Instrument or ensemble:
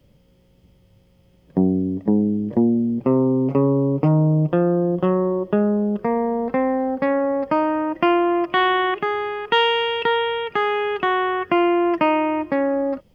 electric guitar